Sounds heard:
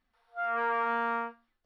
wind instrument and woodwind instrument, musical instrument, music